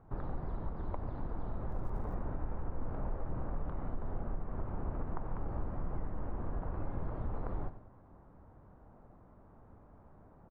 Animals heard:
Black-and-white Warbler, Black-throated Blue Warbler, Eastern Wood pewee, Ovenbird, White-throated Sparrow, Wood Thrush